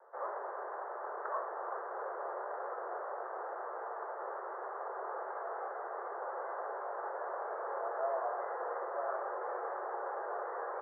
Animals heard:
Bananaquit, Rufous-collared Sparrow